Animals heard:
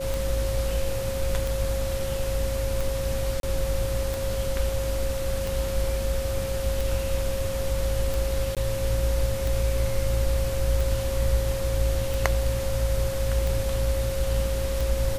Mourning Dove, Red-eyed Vireo